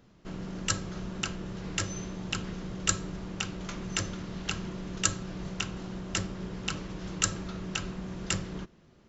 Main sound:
valve